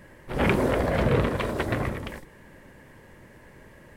Wheel Push - Machine Road Wood Surface UI
push, wood, wheels, surface, mechanical, move, chair, office